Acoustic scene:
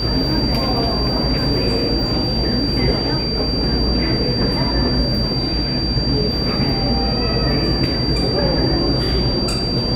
crowded indoor